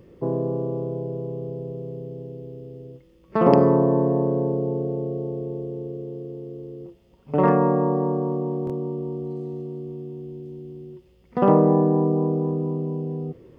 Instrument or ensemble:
electric guitar